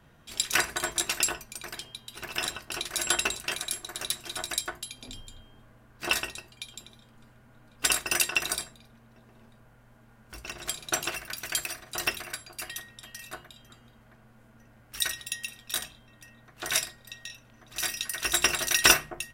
Medal sounds
Multiple medals clinking against each other, hanging from a wooden door
metal-against-door, OWI, awards, medals, clinking